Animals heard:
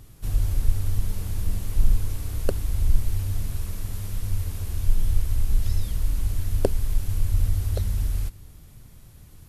Hawaii Amakihi